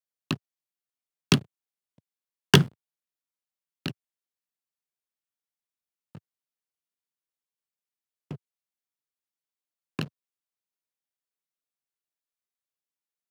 Picking up and setting down a plastic bottle on a wood surface. More diverse handling sounds towards the end of the sample.